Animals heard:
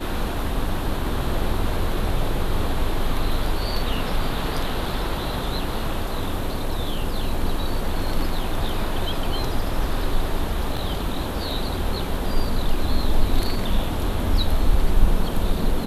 Eurasian Skylark